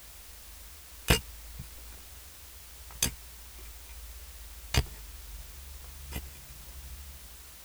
Digging with pick axe
Digging earth with a pick
digging, earth, pick-axe